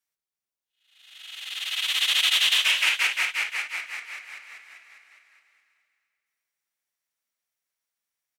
white noise pass long<CsG>
granular passby. Created by Alchemy Synth
alchemy, digital, granular, sound-design, synthesis, whoosh